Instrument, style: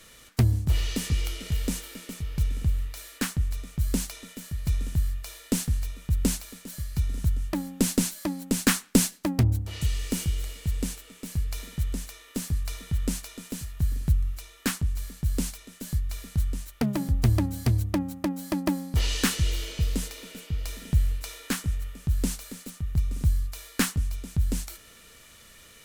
drum kit, afrocuban